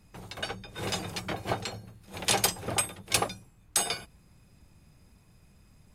Metal handling bars in container 1
Metal handling bars in container
bars, container, handling, Metal